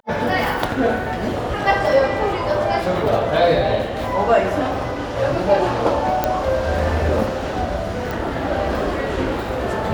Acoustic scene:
crowded indoor